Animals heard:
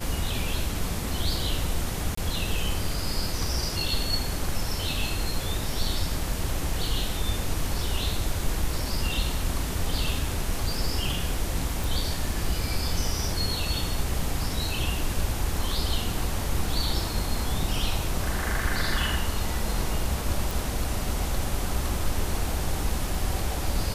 Black-throated Green Warbler, Hairy Woodpecker, Hermit Thrush, Red-eyed Vireo